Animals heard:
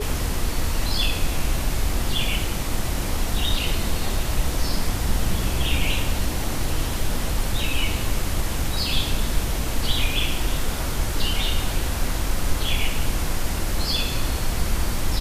Red-eyed Vireo